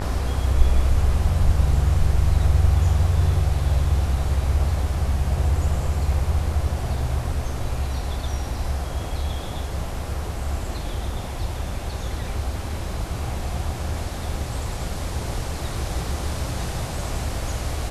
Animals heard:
American Goldfinch, Song Sparrow